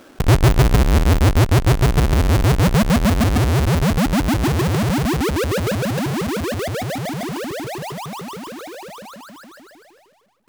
ARP Odyssey percolating sound, starts at low frequency and climbs into the upper registers.